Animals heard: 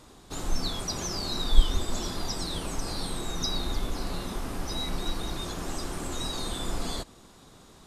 Rufous-collared Sparrow